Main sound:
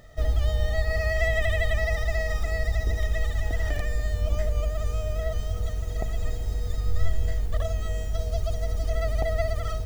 mosquito